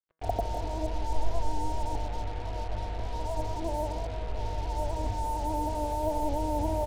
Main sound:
mosquito